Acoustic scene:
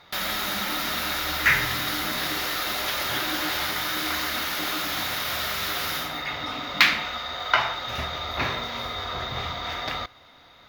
restroom